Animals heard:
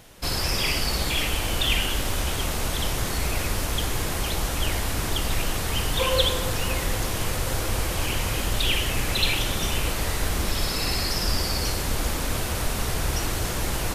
Orange-crowned Warbler, Western Tanager